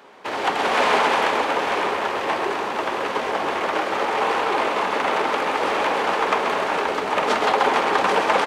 dakraam regen II
Recording of a roofwindow during a bit of a rain storm. Sennheiser MKH-415T -> Sound Devices 722 -> light eq and normalisation in Adobe Audition.
window, water, rain, weather, drip, field-recording